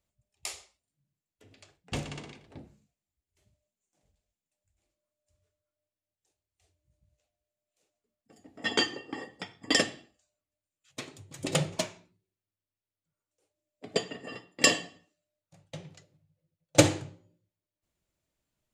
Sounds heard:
cutlery dishes, door open close, light switch, microwave